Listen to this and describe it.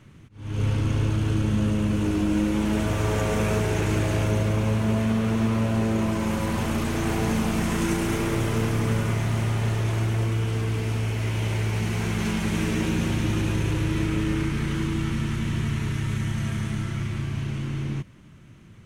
This is a recording of a big lawnmower. It was done on an iPhone.